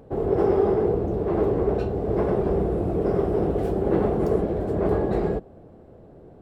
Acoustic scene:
subway